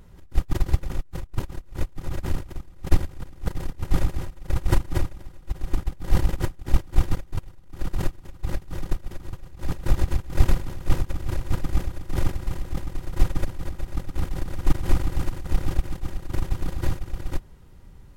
it's synthesized sound
starting, motor, broken, drive, engine, rattles, appliance, inoperative, machine